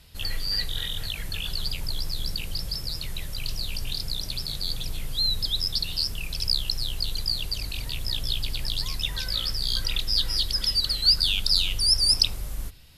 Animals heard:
Erckel's Francolin, Eurasian Skylark